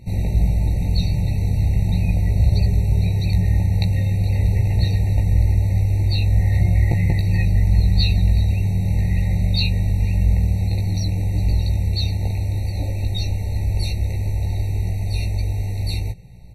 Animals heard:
Erckel's Francolin, Hawaii Amakihi